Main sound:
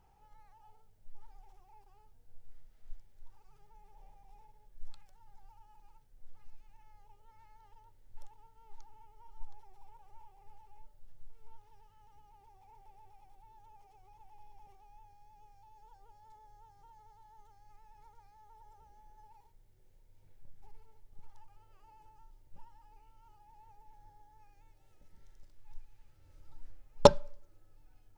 mosquito